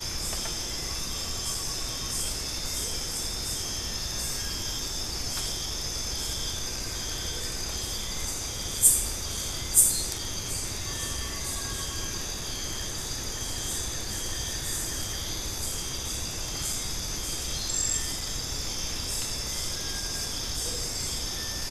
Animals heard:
Amazonian Motmot, Amazonian Pygmy-Owl, Buff-throated Woodcreeper